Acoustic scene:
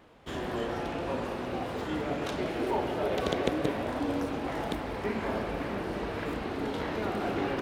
crowded indoor